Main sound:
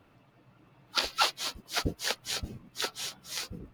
sniff